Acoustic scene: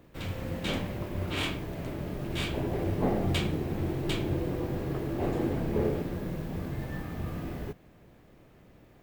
elevator